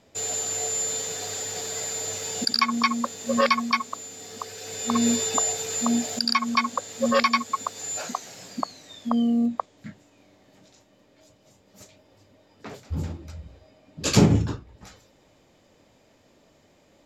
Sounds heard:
door open close, phone ringing, vacuum cleaner